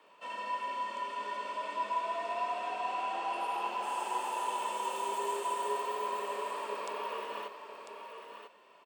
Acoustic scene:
subway station